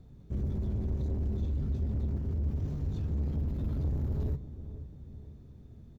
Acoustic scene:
bus